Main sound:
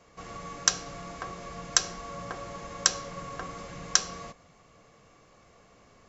valve